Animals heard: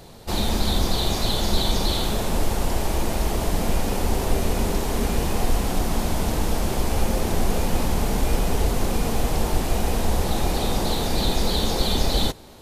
Ovenbird, Red-breasted Nuthatch